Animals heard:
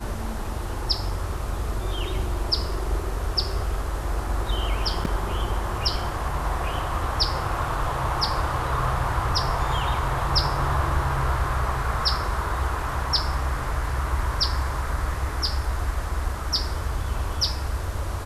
Eastern Phoebe, Great Crested Flycatcher, Yellow-throated Vireo